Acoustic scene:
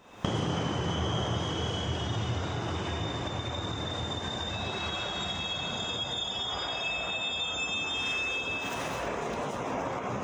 subway station